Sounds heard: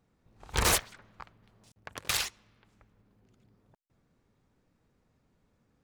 tearing